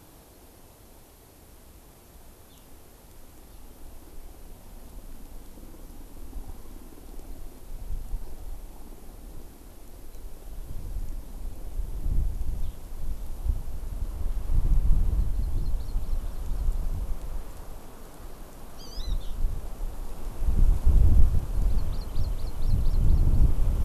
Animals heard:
Hawaii Amakihi